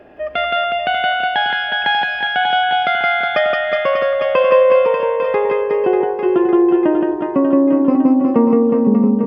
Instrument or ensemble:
electric guitar